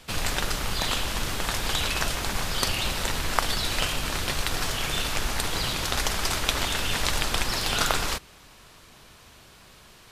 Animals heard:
American Crow, Red-eyed Vireo